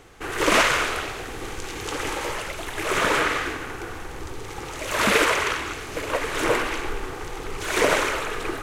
Closer take of soft waves splashing on the pebbles of a beach in Gaspé Bay, Quebec Canada. For a take still closer please listen to 20080808.wawes.pebbles.closeup. Recorded with two Shure WL183 capsules into a Fel preamp and Edirol R09 recorder.
beach, field-recording, nature, splashing, water, wave